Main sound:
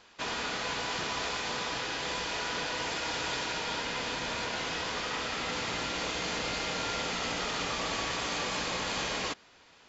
pump